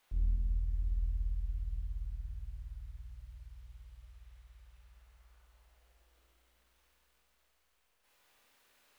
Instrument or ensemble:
bass drum